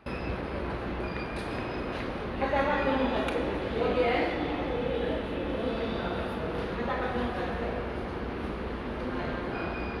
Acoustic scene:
subway station